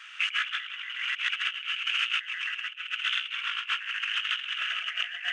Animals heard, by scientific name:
Boana bischoffi, Rhinella icterica, Scinax perereca, Sphaenorhynchus surdus